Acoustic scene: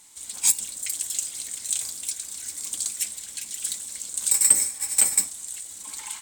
kitchen